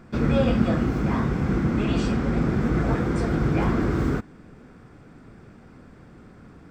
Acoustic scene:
subway